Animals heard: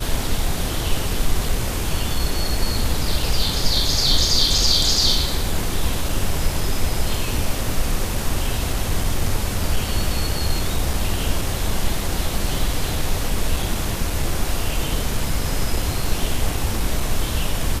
Black-throated Green Warbler, Ovenbird, Red-eyed Vireo